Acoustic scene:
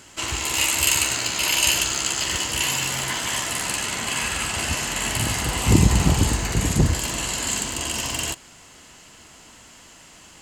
street